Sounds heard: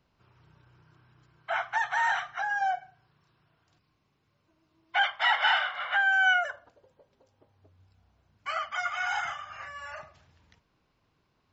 chicken and rooster, fowl, livestock and farm animals and working animals, animal